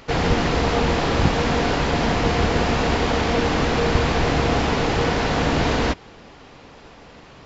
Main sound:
fan